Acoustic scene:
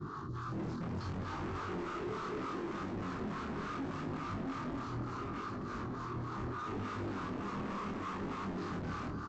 elevator